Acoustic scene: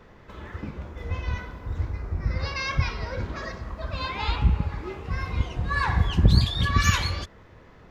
residential area